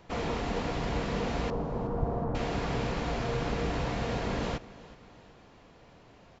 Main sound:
fan